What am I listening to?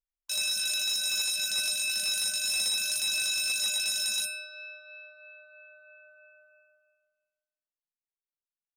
Recording of 6 inch AC bell on 50Hz supply. Using AKG 451 and Matu 828-3 interface. Typcall of bell used for school lesson change. Mic plaaced about 30 cm from bell. on carpet floor.
AC-bell, bell, Lesson-bell, School-bell